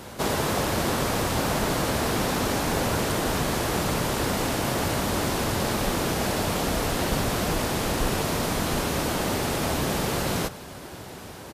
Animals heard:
Ovenbird